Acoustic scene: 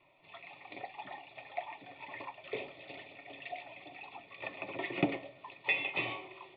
kitchen